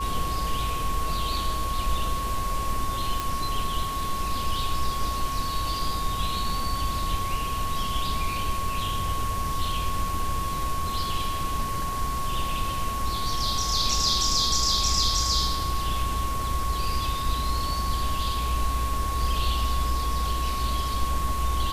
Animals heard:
Eastern Wood pewee, Ovenbird, Red-eyed Vireo, Scarlet Tanager